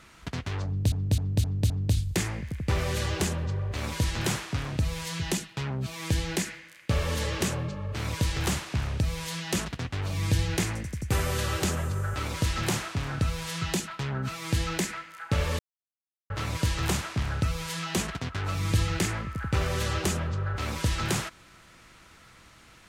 Retro Funk 20.03.2022 1714
Made with Launchpad for iOS. Intended for use in games or videos.
loops, loop, DJ, game